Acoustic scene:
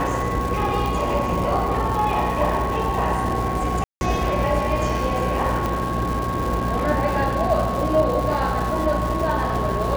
subway station